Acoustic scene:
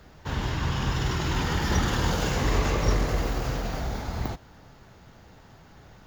street